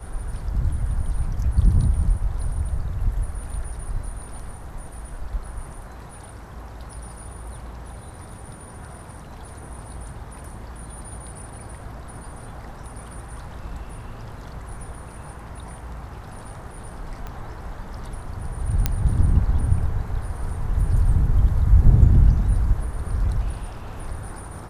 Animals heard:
Red-winged Blackbird, Tufted Titmouse